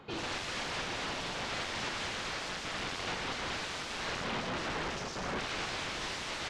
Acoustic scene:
cafe